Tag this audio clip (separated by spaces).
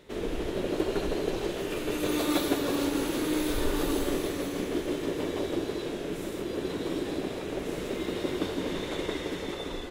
airport amatrak ambent field-recording freight milwaukee railroad train truck